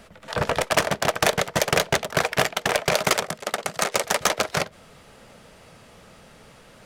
I'm shaking something that sounds plastic? Recorded with Edirol R-1 & Sennheiser ME66.